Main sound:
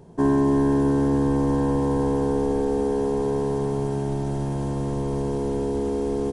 piano